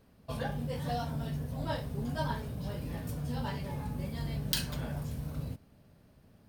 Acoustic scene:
crowded indoor